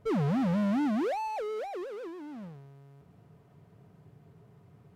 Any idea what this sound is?
ET-1PitchMadness01
Crazily pitched note hit. Recorded from a circuit bent Casio PT-1 (called ET-1).
bent, circuit, circuitbent, lofi, pitch